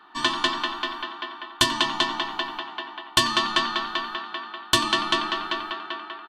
the effected sound of tapping the metal bowl of kitchen scales